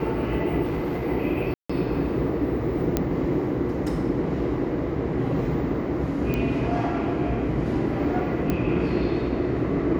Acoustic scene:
subway station